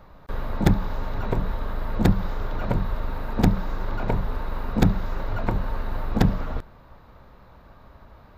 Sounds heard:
car, motor vehicle (road), vehicle